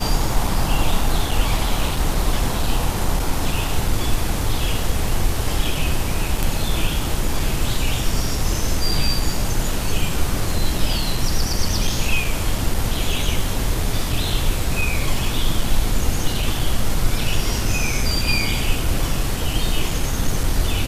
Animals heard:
Black-capped Chickadee, Black-throated Blue Warbler, Black-throated Green Warbler, Blackburnian Warbler, Red-eyed Vireo, Tufted Titmouse